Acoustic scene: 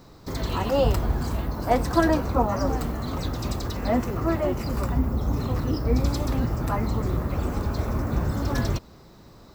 park